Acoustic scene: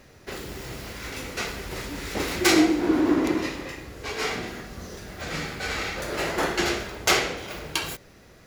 restaurant